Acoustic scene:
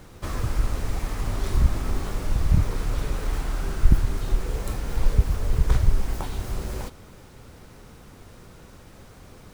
park